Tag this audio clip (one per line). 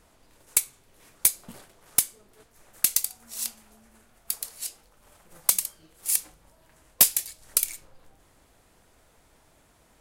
beating
cinema
ufpel
floor
metal
pelotas
bar